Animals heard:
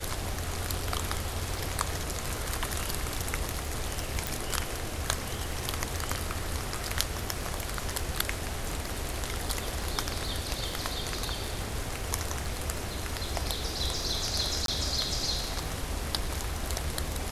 Ovenbird